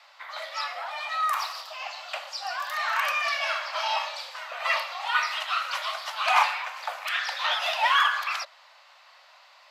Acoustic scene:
park